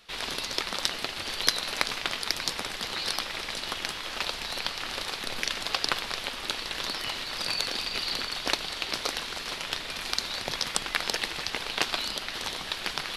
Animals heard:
Apapane